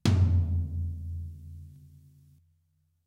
Middle Tom Of God Wet 018
drum, drumset, kit, middle, pack, realistic, set, tom